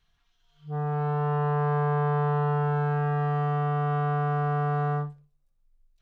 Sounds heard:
wind instrument and woodwind instrument, musical instrument, music